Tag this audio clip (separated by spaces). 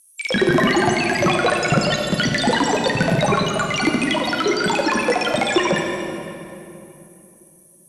AI Artificial Artificial-Intelligence Computer-Tech Dehumanization Droid Film Filmmaker Foley Frontier Hal-2001-Odyssey Hi-Tech Low-Tech New-World-Order Power-Rangers R2D2 Robot Science-Fiction Star-Trek Star-Wars Tech Technology calculate computer space